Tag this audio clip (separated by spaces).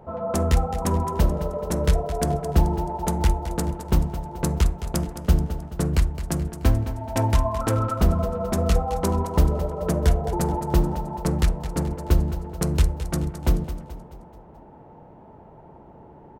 beat drum-loop game groovy instrumental melody movie music podcast quantized rhythmic slow soundtrack